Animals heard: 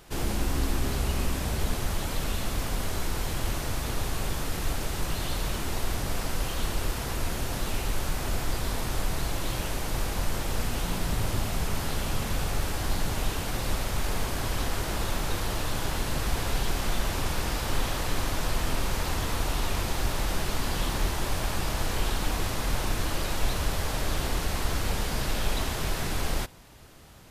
Red-eyed Vireo